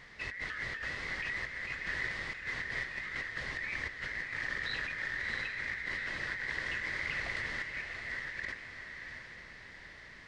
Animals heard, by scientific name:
Boana bischoffi, Boana leptolineata, Sphaenorhynchus surdus